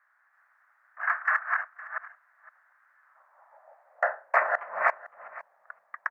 Open/close door
A recording of a person opening and closing a door. The blank space in between the opening and the closing can be taken out. This would be a great piece of audio to use in a movie or video.
close, close-door, closing, closing-door, Door, open, open-door, opening, opening-door, shut, shut-door, shutting, shutting-door, wood, wooden